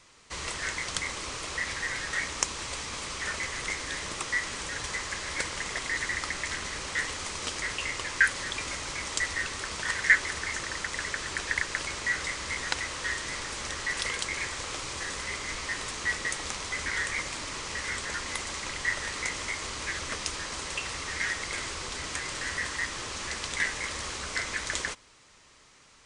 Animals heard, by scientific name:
Boana bischoffi, Sphaenorhynchus surdus